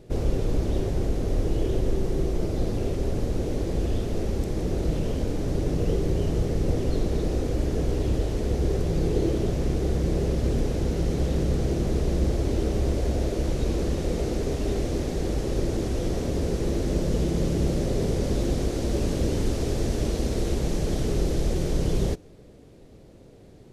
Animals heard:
Red-eyed Vireo